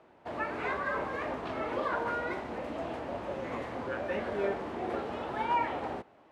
Exterior ambience at Albuquerque BioPark Zoo. Childrens' voices. Footsteps. Recorded quad (L,R,LsRs) with a zoom H2n in surround mode.